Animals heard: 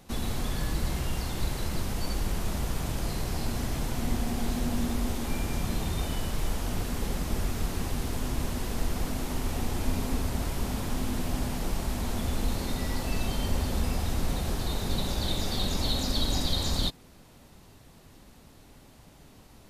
Black-throated Blue Warbler, Hermit Thrush, Ovenbird, Winter Wren